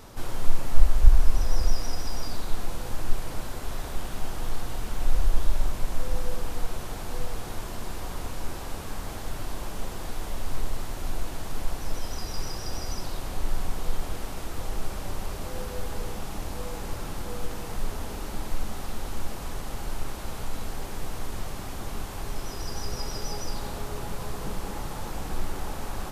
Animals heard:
Mourning Dove, Yellow-rumped Warbler